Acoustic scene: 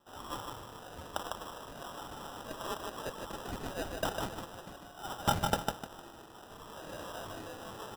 restaurant